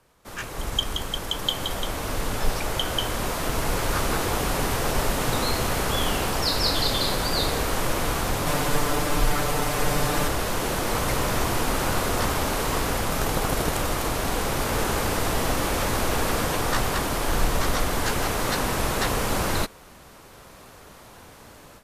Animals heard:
Fox Sparrow, Steller's Jay